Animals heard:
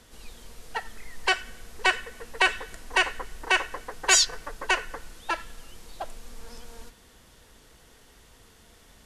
Chukar, Hawaii Amakihi